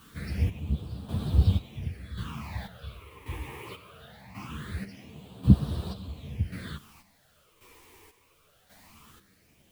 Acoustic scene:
park